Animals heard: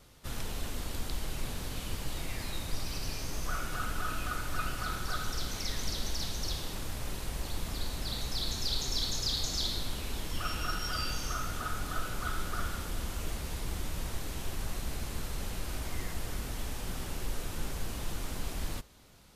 American Crow, American Robin, Black-throated Blue Warbler, Black-throated Green Warbler, Ovenbird, Scarlet Tanager, Veery